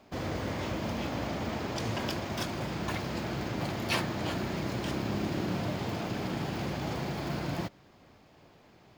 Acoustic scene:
street